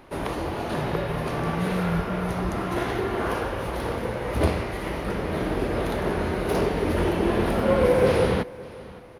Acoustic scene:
subway station